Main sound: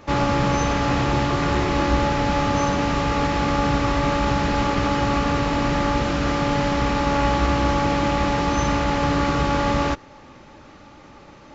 fan